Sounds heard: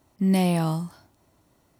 female speech and woman speaking, speech, human voice